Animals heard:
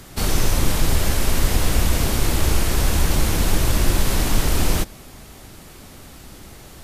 Black-throated Green Warbler